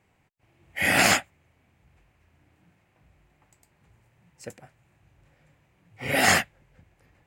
Witch Attack
Scary, Attack, Witch